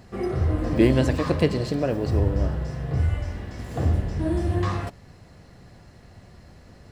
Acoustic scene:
cafe